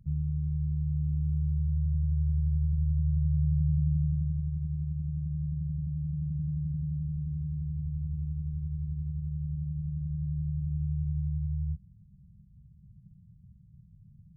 D phase drone 01
A Phase drone sound in the key of D. Made in ZynAddSubFX, a software synthesizer software made for Linux. This was recorded and edited in Audacity 1.3.5 beta, on Ubuntu Linux 8.04.2 LTS. Also i have added more phase effect and equalized it.